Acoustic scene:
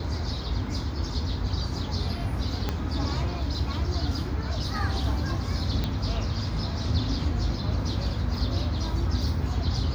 park